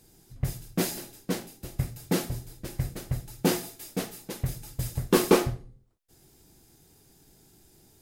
supra beat straight hiphop
A few bars of drums, hip hop style, with snare and semi-open hihat. Ludwig Supraphonic used.
Ludwig, Supraphonic, beat, drum, hip, hop